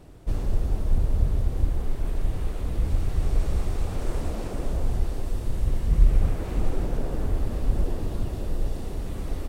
Farther back on the beach facing south recorded with laptop and USB microphone.